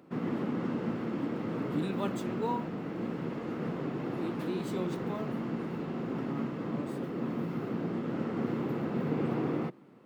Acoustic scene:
subway